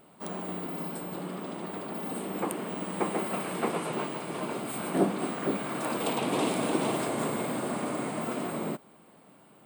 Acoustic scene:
bus